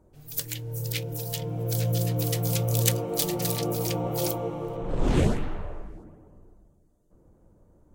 A cleric using the Knowledge of the Ages ability